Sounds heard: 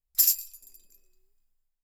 tambourine, percussion, musical instrument, music